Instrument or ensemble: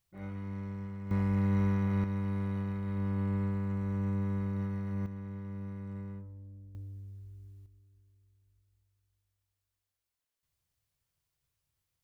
cello